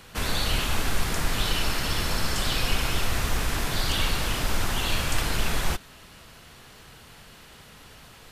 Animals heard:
Eastern Chipmunk, Pine Warbler, Red-eyed Vireo